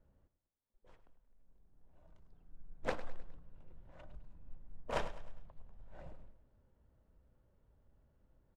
working with a shovel
shovel, panska, garden